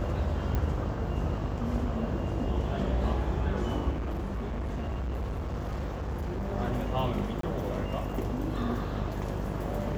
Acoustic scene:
crowded indoor